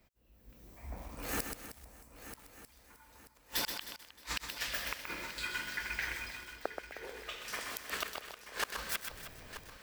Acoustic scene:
restroom